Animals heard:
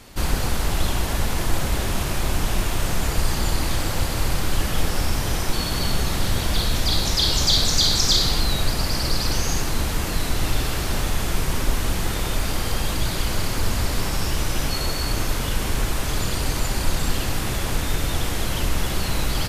Black-throated Blue Warbler, Black-throated Green Warbler, Blackburnian Warbler, Ovenbird, Pine Warbler, Red-eyed Vireo